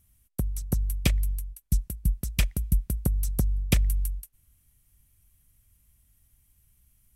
Don Gorgon (Drums)
Don Gorgon F 90.00bpm (Drums)
Rasta, Reggae, Roots